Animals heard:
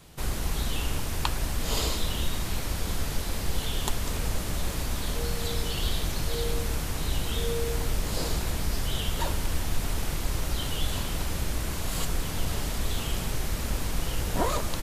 Ovenbird, Red-eyed Vireo